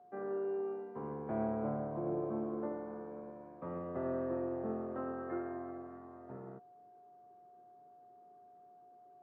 cinematic grand piano mess gdfc
more messing about on a piano in G D F C